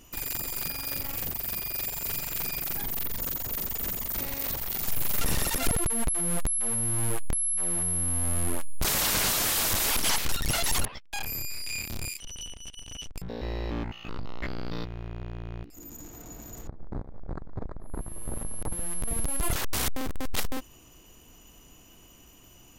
Hi-Tech Computer Glitch 1
If a computer is blowing up by itself or a robot has got a malfunction, then this sound can help you to create the right atmosphere.
It comes with different parts in the mix that can help editors and sound designers to obtain the right tone which they were looking for.
Enjoy
sci, fx, lo-fi, data-destruction, distortion, glitch, electric, sound-design, fi, digital, future, digital-distortion, Computer, Hi-Tech, futuristic, sfx, design, robot, sci-fi, freaky, sound